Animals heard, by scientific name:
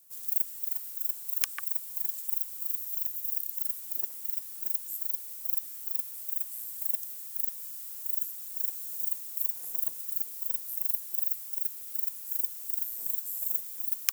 Platycleis albopunctata